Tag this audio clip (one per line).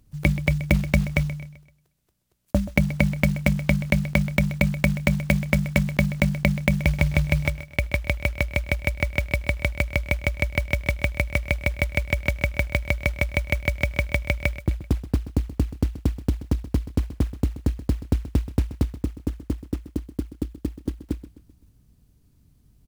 univox
drum-machine
korg
analog
mini-pops
bd
toms
bonk
vintage
drums
bassdrum